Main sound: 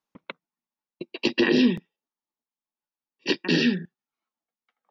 throat clearing